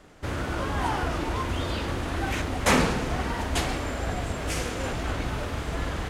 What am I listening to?
traffic light mopeds echo people before bridge Marseille, France MS
Marseille, light, traffic, mopeds